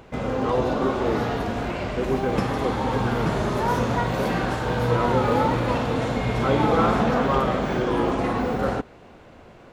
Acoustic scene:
crowded indoor